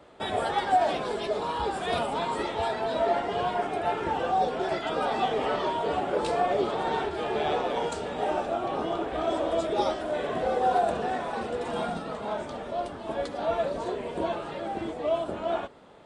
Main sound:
shout